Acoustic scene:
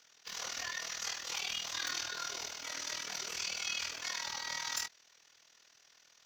crowded indoor